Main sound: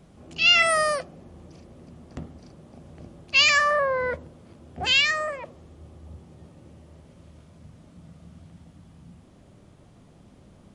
cat meow